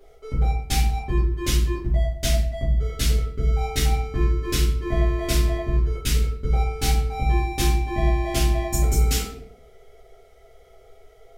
shiz mtton
quick jam on minilogue and tr606
chiptune, dance, electro, electronic, fun, girl, high, high-pitched, improv, loop, minilogue, music, pitched, pop, punk, rave, square, synth, tr606, vocal, vox, wave, weird